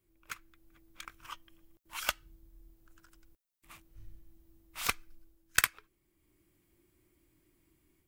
Sound of taking cassette out from box. (Multiple takes)
box, cassette, foley